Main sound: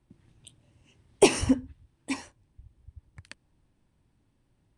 cough